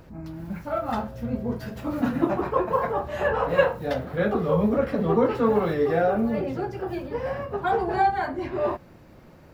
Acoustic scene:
elevator